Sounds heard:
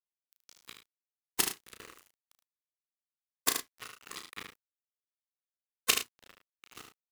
splash and splatter, liquid